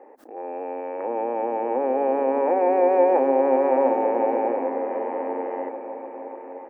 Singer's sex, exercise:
male, arpeggios